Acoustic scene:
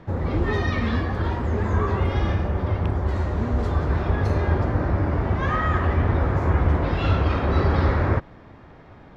residential area